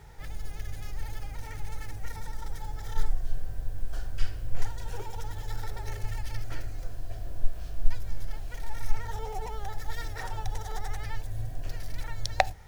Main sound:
mosquito